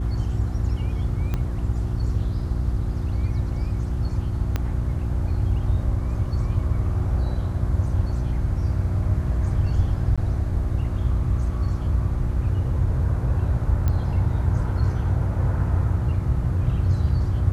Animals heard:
Black-capped Chickadee, Gray Catbird, Tufted Titmouse